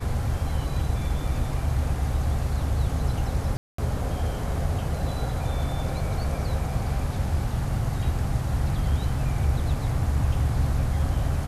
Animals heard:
Black-capped Chickadee, unidentified bird